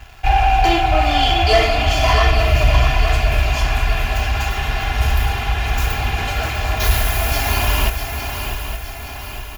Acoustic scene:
subway